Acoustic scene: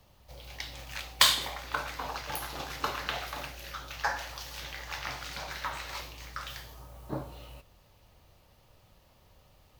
restroom